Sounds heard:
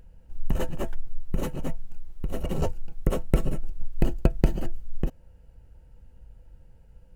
writing, domestic sounds and home sounds